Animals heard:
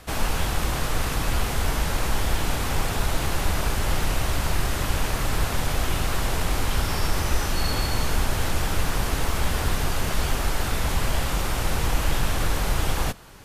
Black-throated Green Warbler